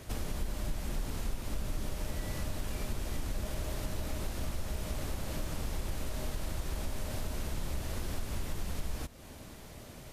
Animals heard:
Hermit Thrush